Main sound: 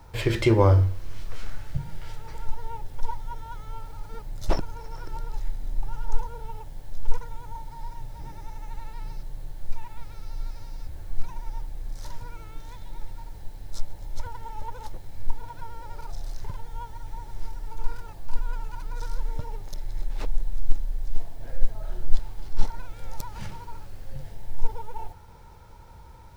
mosquito